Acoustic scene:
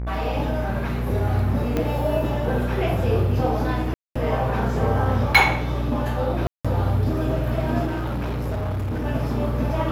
cafe